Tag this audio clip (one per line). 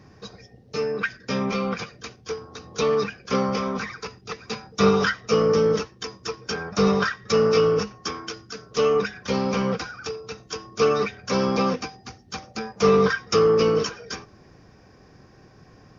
acoustic-guitar
guitar-solo
gibson